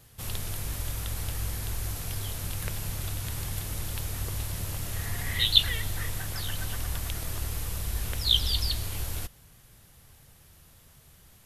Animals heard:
Erckel's Francolin, Eurasian Skylark